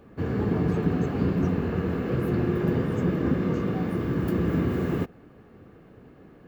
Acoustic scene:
subway